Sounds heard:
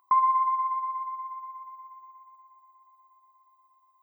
piano, keyboard (musical), musical instrument, music